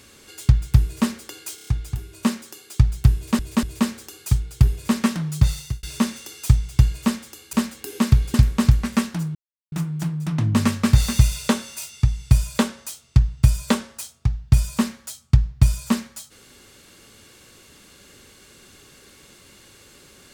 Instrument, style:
drum kit, jazz